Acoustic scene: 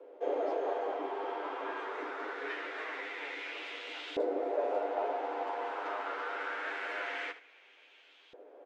subway